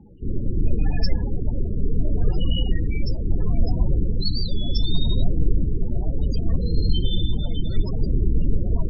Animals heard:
Eastern Wood pewee, Wood Thrush